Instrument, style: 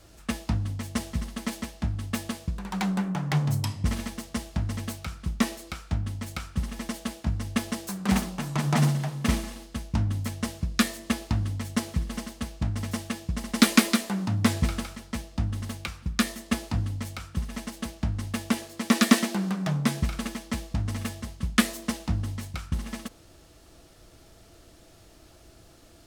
drum kit, latin